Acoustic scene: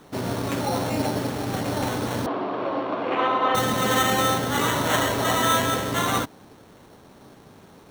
subway station